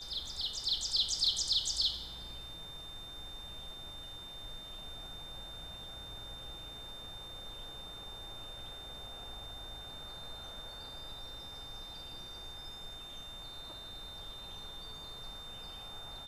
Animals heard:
Ovenbird, Red-eyed Vireo, Winter Wren